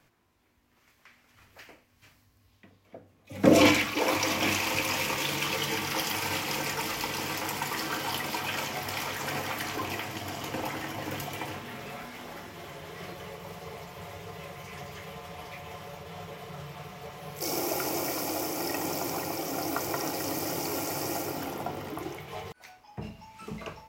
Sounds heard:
footsteps, phone ringing, running water, toilet flushing